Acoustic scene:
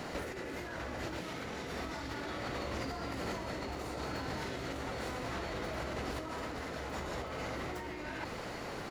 restaurant